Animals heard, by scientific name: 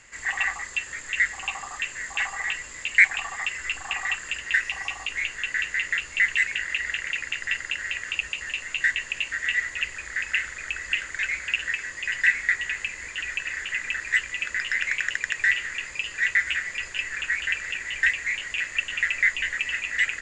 Boana bischoffi, Boana prasina, Sphaenorhynchus surdus